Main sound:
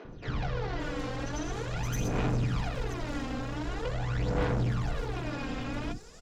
slide rail